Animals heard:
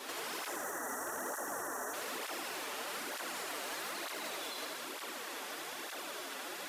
Winter Wren